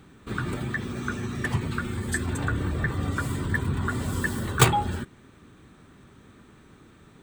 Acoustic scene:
car